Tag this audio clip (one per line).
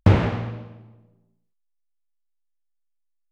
acoustic
drum
drums
dry
hit
HQ
one-shot
orchestra
orchestral
pauke
percs
percussion
percussive
stereo
timp
timpani